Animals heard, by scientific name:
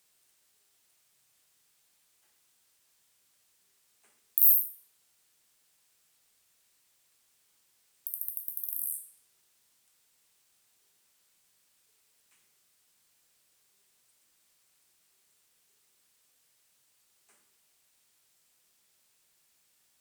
Isophya modesta